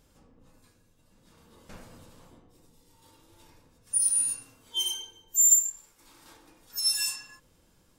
scratching metal 03
An empty, resonant metal box, treated by various objects.
industry, dungeon